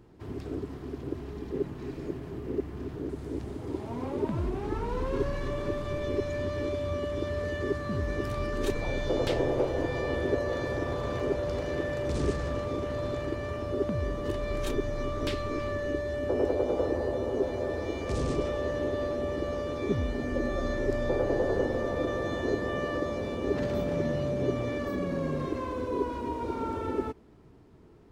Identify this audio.
german match to poland 1939 war time v2
troops, war-time, air-ride, bombs, world-war-2, tanks, voice, 1939, plains